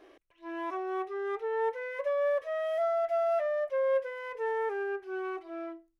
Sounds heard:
wind instrument and woodwind instrument, musical instrument, music